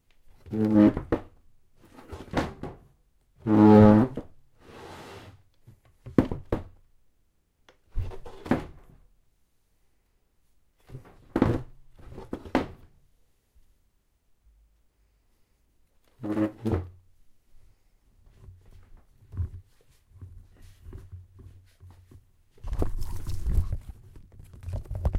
Chair moving
Chair, Creak, moving, Squeeky, Wood